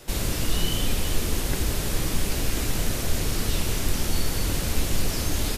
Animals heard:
Black-throated Green Warbler